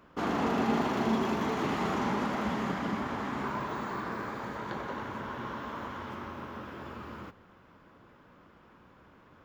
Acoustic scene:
street